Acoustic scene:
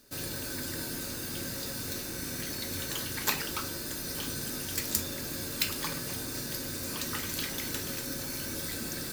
restroom